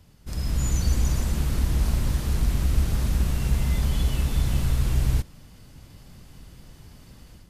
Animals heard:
Hermit Thrush